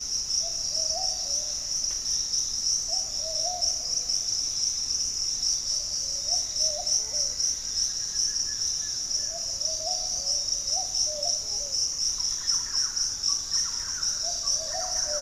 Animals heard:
Black-faced Antthrush, Fasciated Antshrike, Grayish Mourner, Pygmy Antwren, Thrush-like Wren